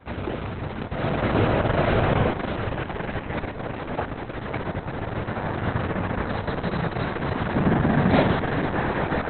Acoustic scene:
residential area